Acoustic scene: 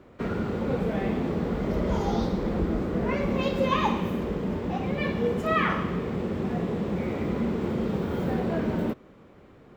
subway station